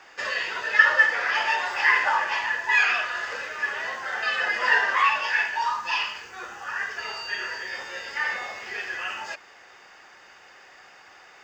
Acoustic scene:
crowded indoor